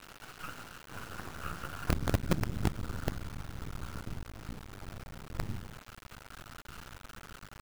Huge thunder was recorded on 30th-31st of July, nighttime in a thunderstorm occured in Pécel,
Hungary.
player.
field-recording, rainstorm, thunder, thunderstorm, weather